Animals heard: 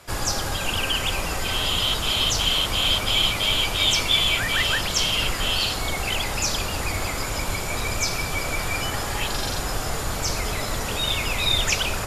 Sulphur-breasted Bushshrike